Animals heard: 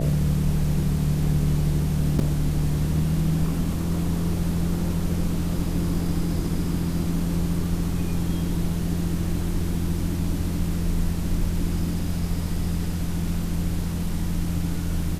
Dark-eyed Junco, Hermit Thrush